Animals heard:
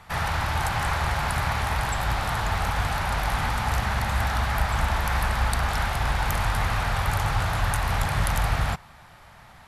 Tufted Titmouse